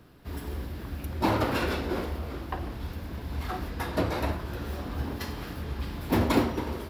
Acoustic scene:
restaurant